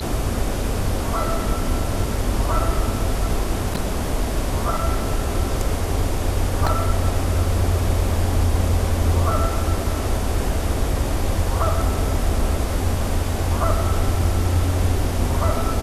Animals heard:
Canada Goose